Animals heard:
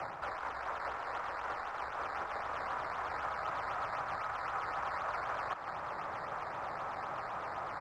Northern Cardinal